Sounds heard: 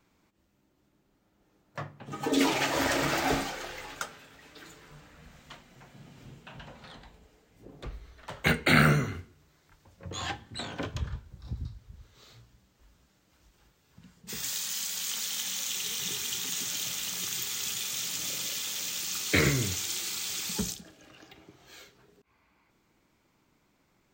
door open close, light switch, running water, toilet flushing